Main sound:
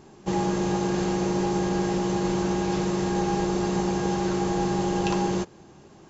pump